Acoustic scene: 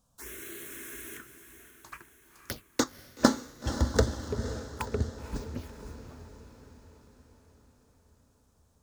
kitchen